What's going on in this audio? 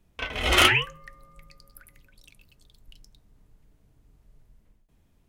Foley pitchy pot top 08
Recorded the pitchy sound the top of a pot made when being submerged and taken out of water. Recorded on my Zoom H1 with no processing.